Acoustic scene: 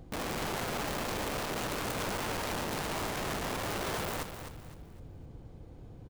bus